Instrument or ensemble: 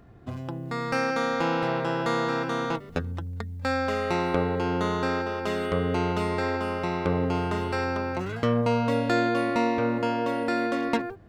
acoustic guitar